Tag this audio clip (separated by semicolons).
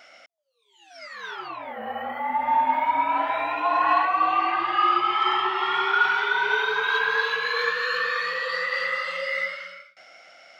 electronic; processed; synthesized; ableton; elevating; sweep-by; riser